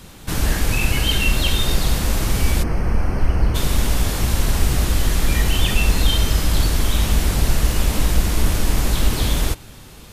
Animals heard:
Blue-headed Vireo, Swainson's Thrush